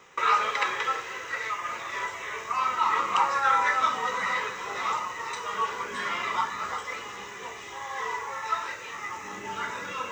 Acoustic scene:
restaurant